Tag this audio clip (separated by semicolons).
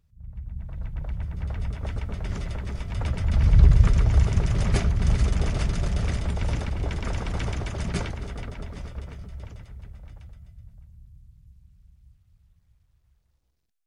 Earth-tremor-indoors; Earth-tremor-inside-house; Earth-tremor-interior